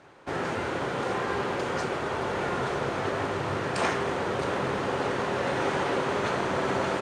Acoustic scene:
residential area